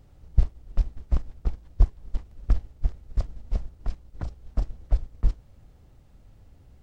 footsteps on a stone/concrete floor. It can also be looped.